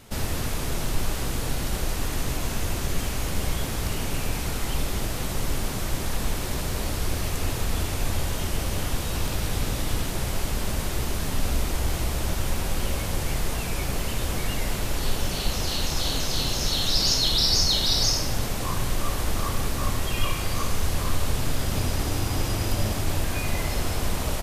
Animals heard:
American Robin, Common Raven, Common Yellowthroat, Dark-eyed Junco, Ovenbird, Wood Thrush